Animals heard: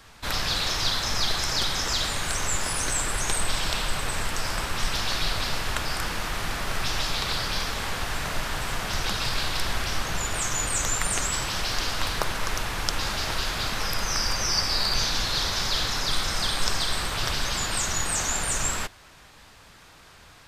Blackburnian Warbler, Louisiana Waterthrush, Ovenbird, Unknown, Wood Thrush